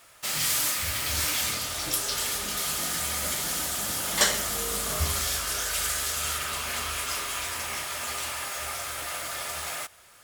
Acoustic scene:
restroom